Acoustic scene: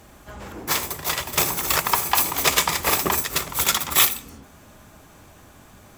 restaurant